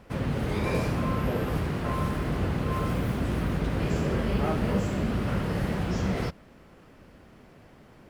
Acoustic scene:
subway station